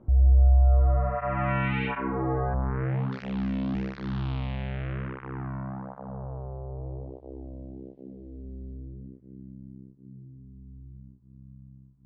C2 Morph Bass 2
Recorded with Volca FM and Microbrute, processed with DOD G10 rackmount, Digitech RP80 and Ableton
soundscape, pad, sample, space, bass, ambient